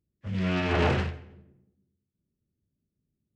chair dragon sigh
Processed recordings of dragon a chair across a wooden floor.